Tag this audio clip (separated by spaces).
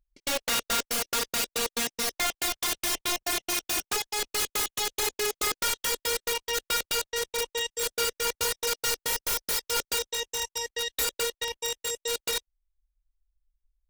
sounds awesome chords hit drums digital drum video samples loops game synthesizer music melody synth sample loop 8-bit